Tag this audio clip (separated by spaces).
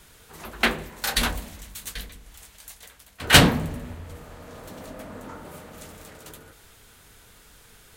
binaural elevator field-recording machine